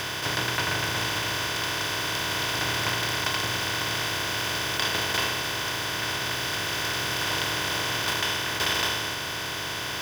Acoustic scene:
kitchen